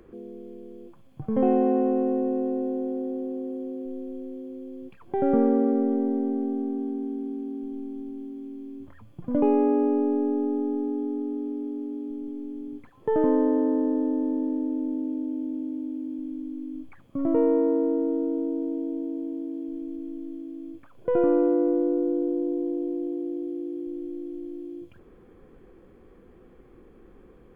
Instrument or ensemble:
electric guitar